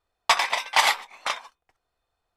Plate Rubbing Pulse
Recorded by myself and students at California State University, Chico for an electro-acoustic composition project of mine. Apogee Duet + Sennheiser K6 (shotgun capsule).
break, ceramic, china, cup, Dish, percussion, porcelain, smash